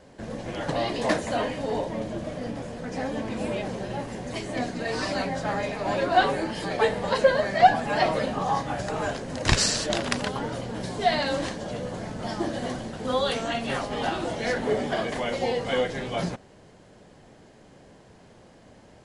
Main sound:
speech